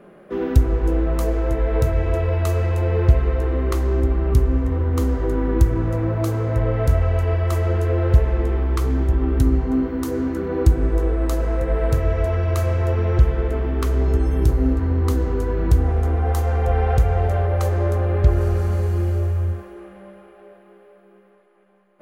Soft Synth Pad Chord Progression 95 bpm
sequence, flutes, gentle, strings, loop, wind, phase, bass, synth, pad, trance, melody, techno, chords, progression